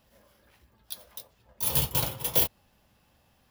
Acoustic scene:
kitchen